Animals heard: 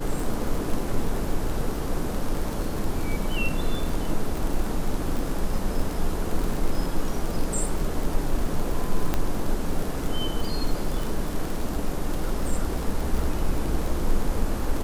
Hermit Thrush, White-throated Sparrow